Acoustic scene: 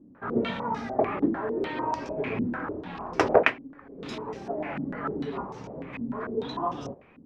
crowded indoor